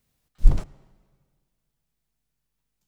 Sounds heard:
bird, wild animals, animal